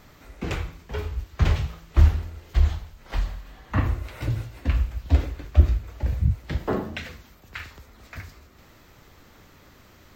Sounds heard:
footsteps